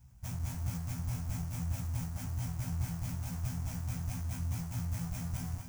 guitar rig3 picked muted riff Emaj 8-4 140BPM
recording on Guitar Rig3 with simulation Messa boogie Rectifier
rig3, guitar